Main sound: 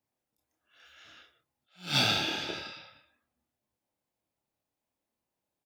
sigh